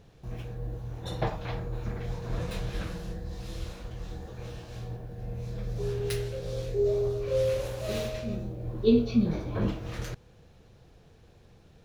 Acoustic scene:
elevator